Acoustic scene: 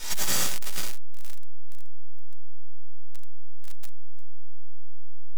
kitchen